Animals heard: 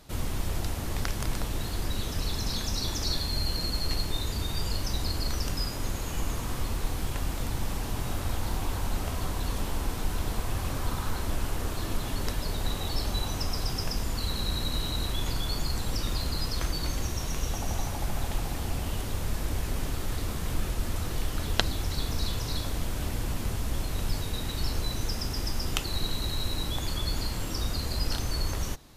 Ovenbird, Pileated Woodpecker, Winter Wren